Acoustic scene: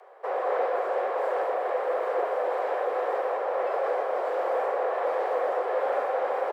subway